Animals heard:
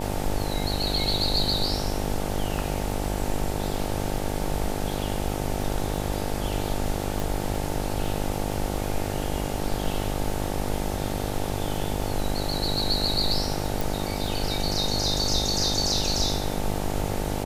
Black-capped Chickadee, Black-throated Blue Warbler, Ovenbird, Red-eyed Vireo